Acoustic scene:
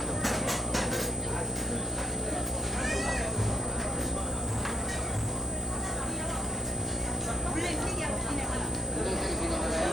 restaurant